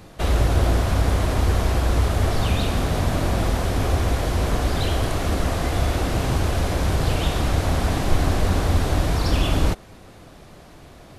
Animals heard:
Red-eyed Vireo